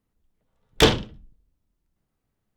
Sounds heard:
slam, door, domestic sounds and home sounds